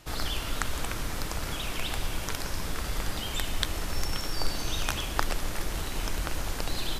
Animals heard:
Black-throated Blue Warbler, Black-throated Green Warbler, Red-eyed Vireo